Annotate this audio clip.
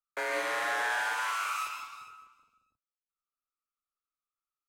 Seamless loop of a synthetic alarm sound with enough reverberation to sound as if it could be on a ship of some sort, or in a factory, or whatever. This is not modeled on any real sound, but created from scratch mathematically in Cool Edit Pro.
abox, alarm, alert, ambient, klaxon, loop, sci-fi, ship, synthetic